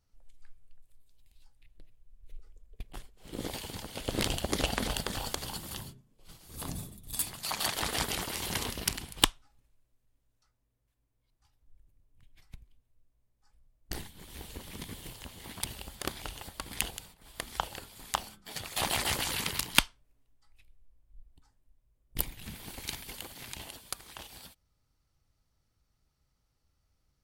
Close-up record tape measure
metal, ruler, measure